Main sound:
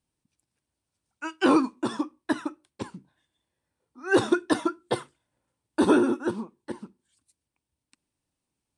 cough